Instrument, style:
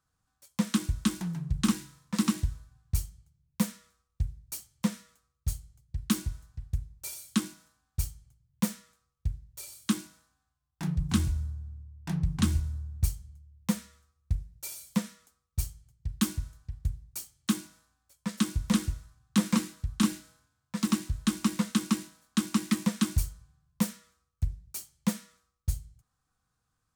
drum kit, funk